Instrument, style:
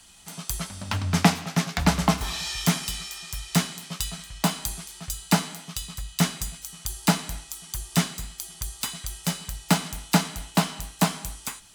drum kit, rock